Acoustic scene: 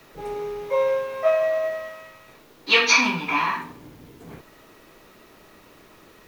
elevator